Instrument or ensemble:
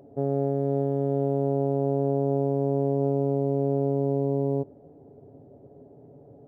trombone